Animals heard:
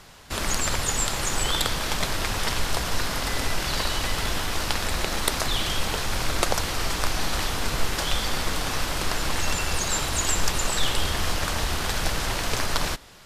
Blackburnian Warbler, Blue-headed Vireo, Hermit Thrush